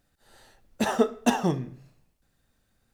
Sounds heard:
cough, respiratory sounds